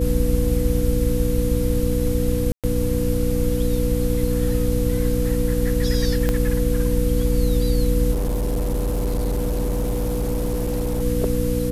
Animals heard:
Erckel's Francolin, Hawaii Amakihi